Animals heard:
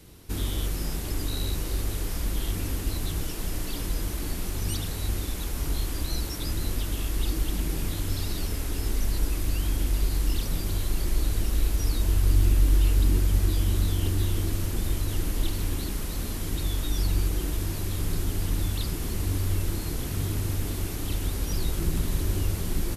Eurasian Skylark, Hawaii Amakihi, House Finch